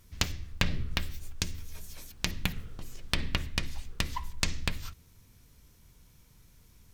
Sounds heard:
writing, domestic sounds and home sounds